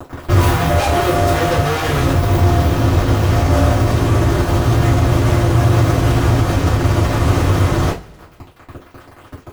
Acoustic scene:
car